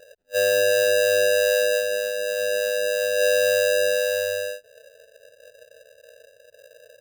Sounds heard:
wind instrument and woodwind instrument, musical instrument, music